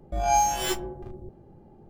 The sound of a Samurai narrowly missing your jugular vein with his katana in slow motion.
glitch, reaktor, idm, electronic, sweep